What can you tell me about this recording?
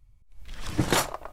34 draw open
taken from a random sampled tour of my kitchen with a microphone.